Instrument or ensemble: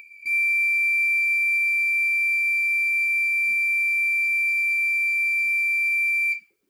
renaissance organ